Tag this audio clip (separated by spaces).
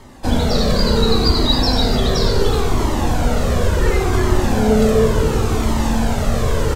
Omsk Russia athmosphere birds forest noise park victory-park